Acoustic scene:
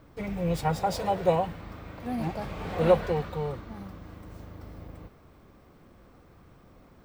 car